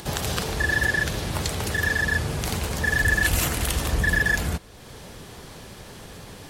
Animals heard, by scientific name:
Oecanthus rileyi